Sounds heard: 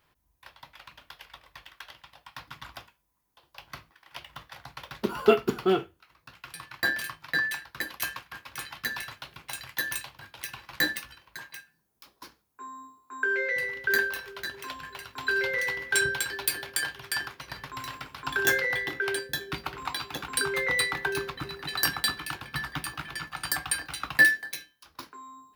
cutlery dishes, keyboard typing, phone ringing